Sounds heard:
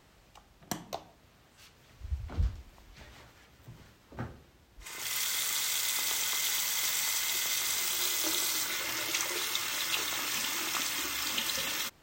footsteps, light switch, running water